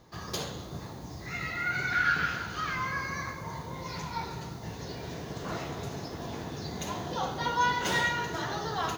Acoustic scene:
residential area